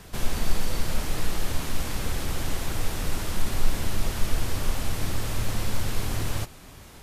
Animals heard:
Black-throated Green Warbler